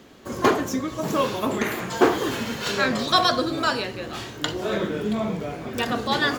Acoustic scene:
restaurant